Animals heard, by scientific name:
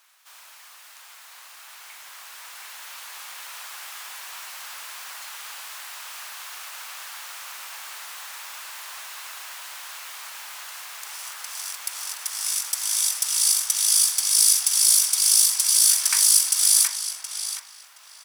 Chorthippus eisentrauti